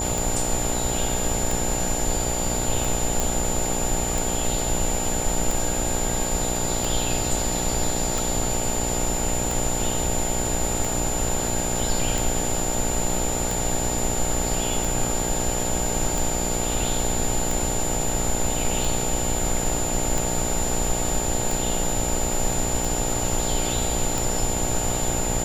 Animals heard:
Black-throated Green Warbler, Ovenbird, Red-eyed Vireo